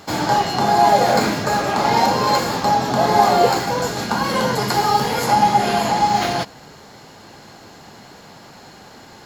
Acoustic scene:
crowded indoor